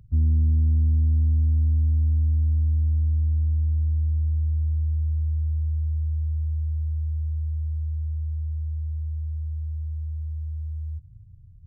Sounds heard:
piano, keyboard (musical), musical instrument, music